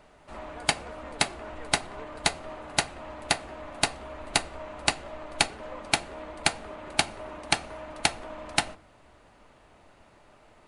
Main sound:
hammer